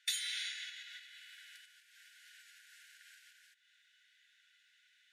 Sword Slice 16
Sixteenth recording of sword in large enclosed space slicing through body or against another metal weapon.
slash, foley, sword, slice